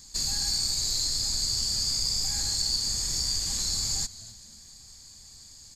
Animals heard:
unidentified bird